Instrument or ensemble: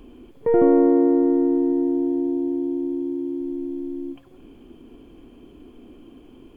electric guitar